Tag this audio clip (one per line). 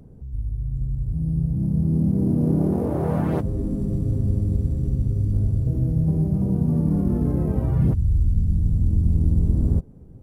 beats
sounds
weird